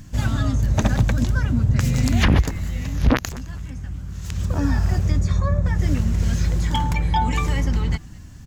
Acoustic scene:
car